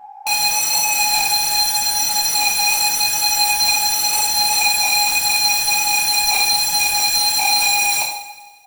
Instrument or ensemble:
ocarina